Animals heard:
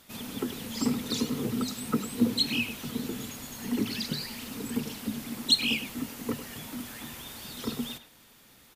Superb Starling